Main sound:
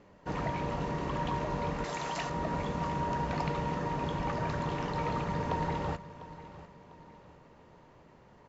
pump